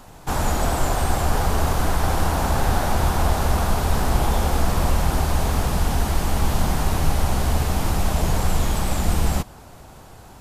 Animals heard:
Blackburnian Warbler